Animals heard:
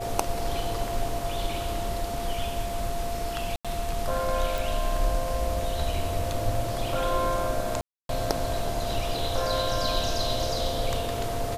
Ovenbird, Red-eyed Vireo